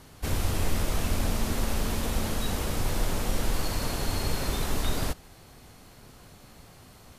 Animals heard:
Winter Wren